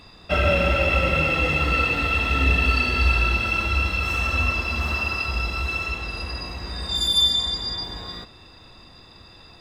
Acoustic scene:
subway station